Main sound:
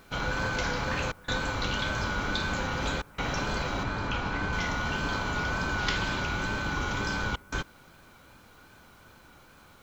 pump